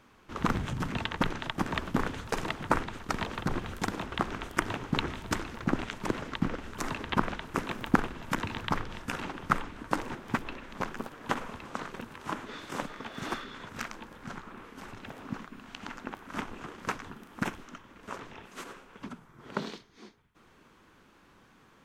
walking footsteps running